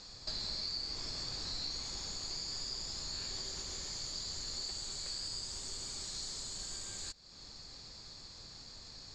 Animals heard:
Little Tinamou, Tawny-bellied Screech-Owl